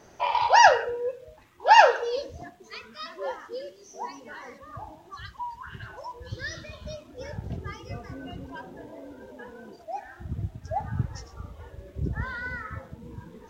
Recorded with an Alcatel OneTouch Flint at a Gibbon sanctuary in southern California. Gibbons are matriarchal, and each group has its own call. You can hear some other visitors of the sanctuary in addition to the gibbon calls.